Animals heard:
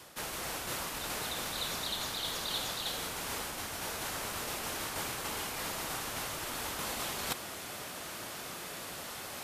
Ovenbird